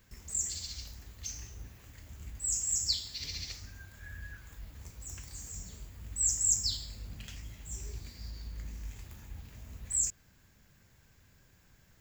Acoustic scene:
park